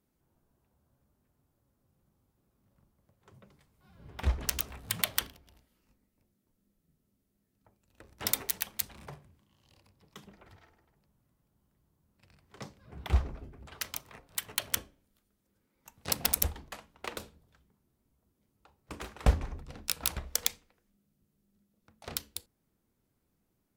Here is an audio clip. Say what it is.
plastic window open/close
Window of my apartment being closed/open.
Recorder with Sennheiser MKH 8060 and Zoom F4.
Mono
close, open, window